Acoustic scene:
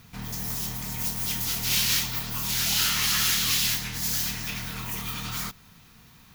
restroom